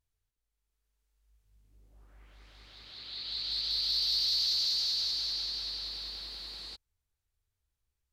Crazy Audio 2
A strange and crazy sound. Created using Korg Monotron Duo and Delay. Recorded using Sony Sound Forge 10.